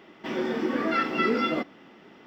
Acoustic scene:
park